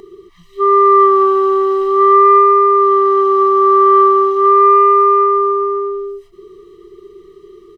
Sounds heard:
wind instrument and woodwind instrument, musical instrument, music